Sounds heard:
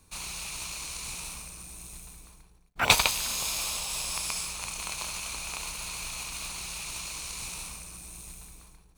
hiss, water